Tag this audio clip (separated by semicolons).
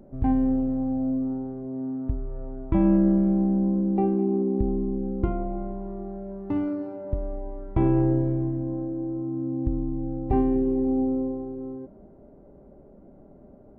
music; lullaby; sleep; mio; evening; relax; wurly; bed; falling-asleep; slow; child; dream; baby